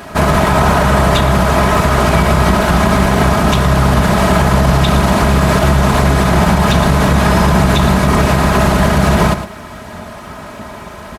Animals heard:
Red-winged Blackbird